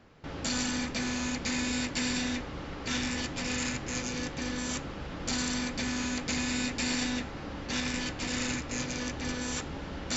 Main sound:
slide rail